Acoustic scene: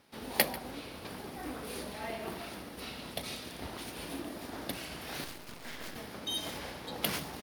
subway station